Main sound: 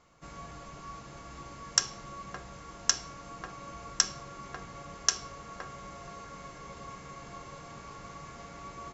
valve